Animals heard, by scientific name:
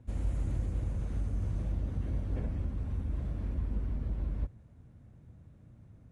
Neotibicen linnei